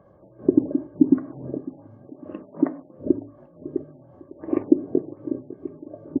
boiling pudding
boiling budyń sound (pudding?)